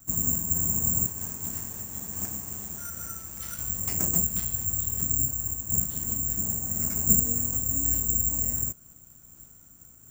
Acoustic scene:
bus